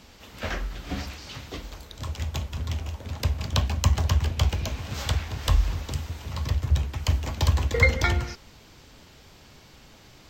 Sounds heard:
keyboard typing, phone ringing